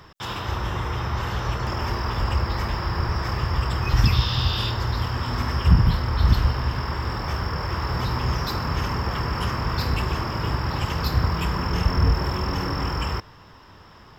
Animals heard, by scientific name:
Anaxipha vernalis